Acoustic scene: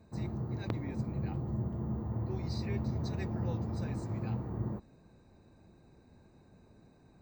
car